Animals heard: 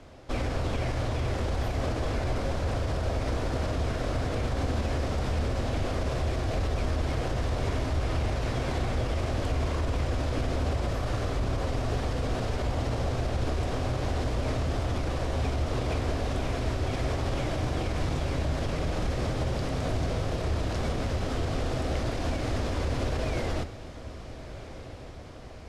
Northern Cardinal